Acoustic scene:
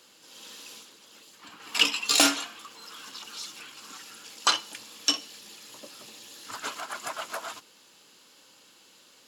kitchen